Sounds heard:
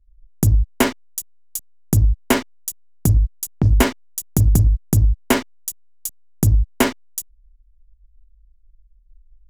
drum kit, percussion, musical instrument, music